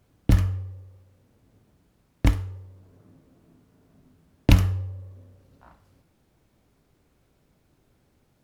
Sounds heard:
thump and thud